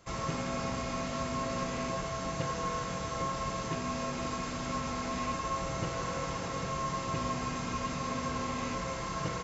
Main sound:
slide rail